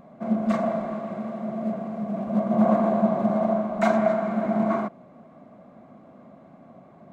DeLisa rain tube robot mod 01
This is a stereo recording of a rain tube, Foleyed by DeLisa M. White. Oktava 012 microphone XY pair into Neve 1272 preamps and Apogee Mini-Me converter.
foley, robot